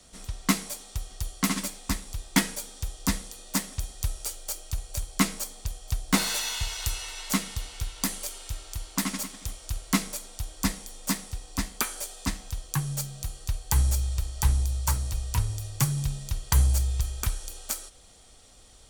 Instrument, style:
drum kit, latin